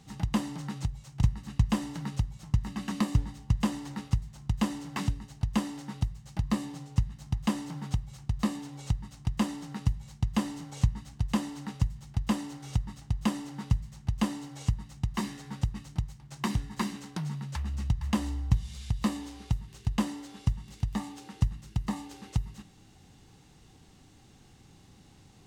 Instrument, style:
drum kit, rock